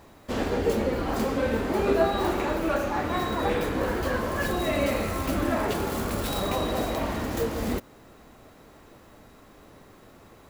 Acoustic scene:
subway station